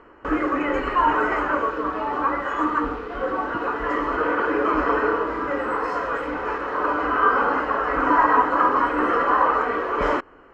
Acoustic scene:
cafe